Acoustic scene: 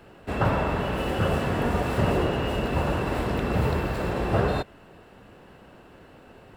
subway station